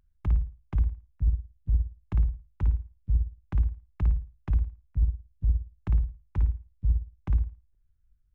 Experimental Kick Loops (13)
A collection of low end bass kick loops perfect for techno,experimental and rhythmic electronic music. Loop audio files.
drum-loop, percs, end, bass, BARS, 4, groovy, sound, groove, kick, rhythm, drum, 120BPM, 2BARS, Low, Techno, loop, dance, beat, rhythmic, percussion-loop, design